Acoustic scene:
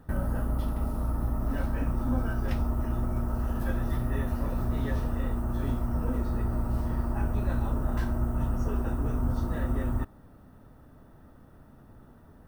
bus